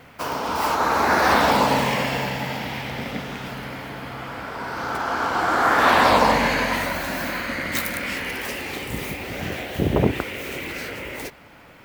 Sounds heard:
car, motor vehicle (road), vehicle